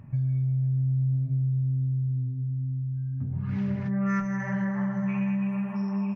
A gentle pad with high metallic/watery sounds.
distant, drip, pad